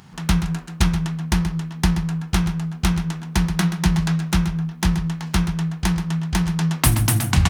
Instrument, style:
drum kit, jazz